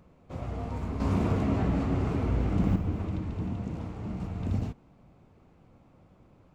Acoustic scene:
bus